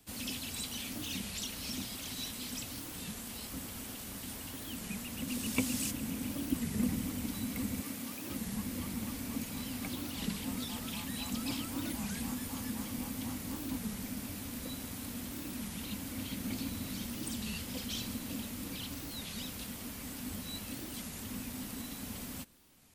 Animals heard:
Pygmy Batis